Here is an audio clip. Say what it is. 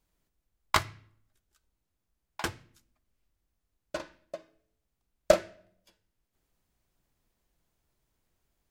thin metal plate against wood, stone and metal
Hitting things against each other: a metal plate, oven made of stone, pieces of iron things, wood pieces
attack, bash, cczero, club, collision, free, freeware, hit, iron, kollision, mash, metal, schlag, stone, strike, thin, wood